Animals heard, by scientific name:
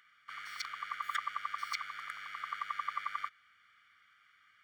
Poecilimon elegans